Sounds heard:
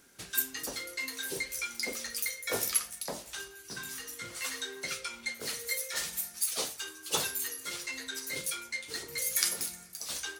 footsteps, keychain, phone ringing